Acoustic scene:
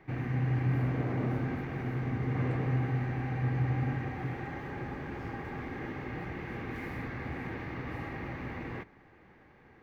subway